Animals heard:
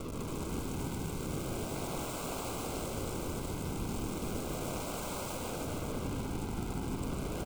Black-faced Cotinga, Buff-breasted Wren, unidentified bird